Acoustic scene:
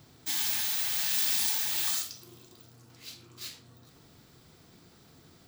restroom